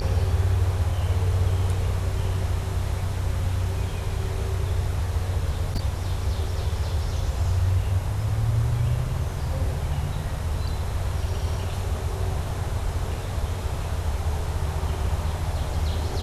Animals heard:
Eastern Towhee, Ovenbird